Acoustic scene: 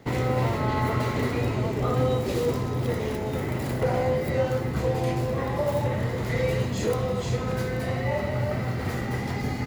crowded indoor